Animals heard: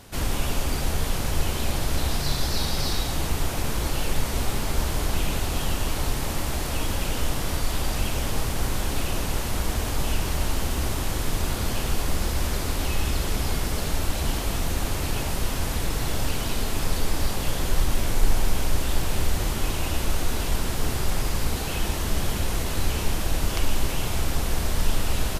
Ovenbird, Red-eyed Vireo